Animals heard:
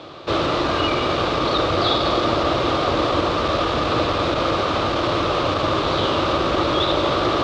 Blue-headed Vireo